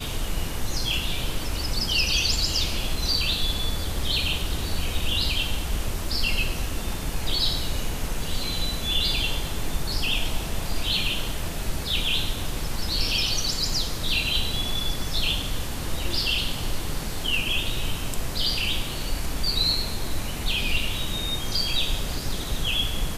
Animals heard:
Black-capped Chickadee, Chestnut-sided Warbler, Red-eyed Vireo